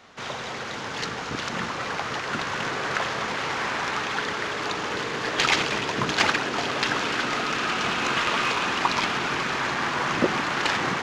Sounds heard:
waves and surf, ocean, water